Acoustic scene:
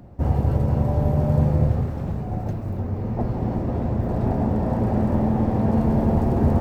bus